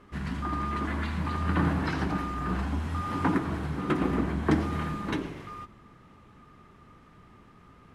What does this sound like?
Volvo wheel loader
A wheel loader in action
at a construction site.
Zoom h4n Pro
Wave lab
ambience, background-sound, engine, excavator, field-recording, h4n, loader, motor, pro, volvo, wheel, wheeled-loader, wheel-loader, Zoom